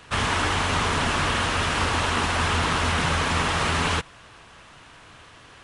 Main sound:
stream or river